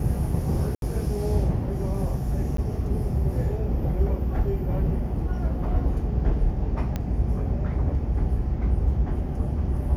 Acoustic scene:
subway